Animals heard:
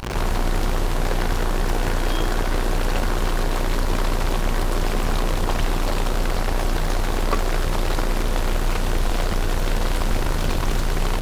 Hermit Thrush